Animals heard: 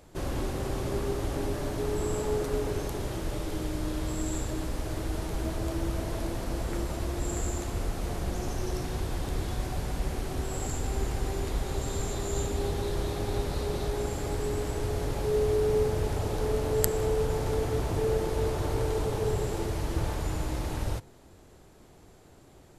Black-capped Chickadee, Cedar Waxwing